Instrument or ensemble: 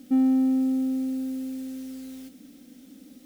piano